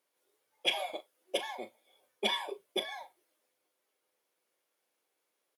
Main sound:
cough